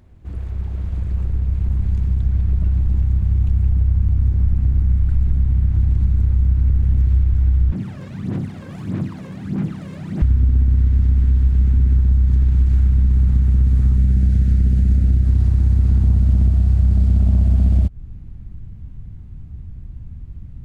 Veneitä ohi salmessa / Boats passing in a narrow strait, waves
Moottoriveneitä ohi kapeassa salmessa. aaltoja rantaan.
Paikka/Place: Suomi / Finland / Barösund
Aika/Date: 25.07.1991